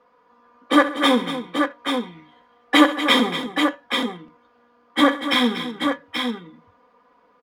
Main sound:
throat clearing